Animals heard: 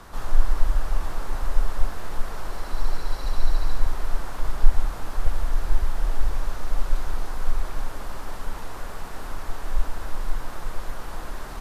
Pine Warbler